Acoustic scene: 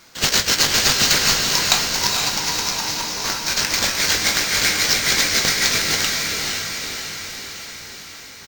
restroom